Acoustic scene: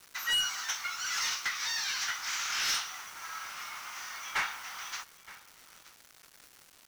bus